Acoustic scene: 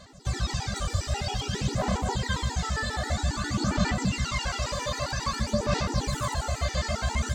restaurant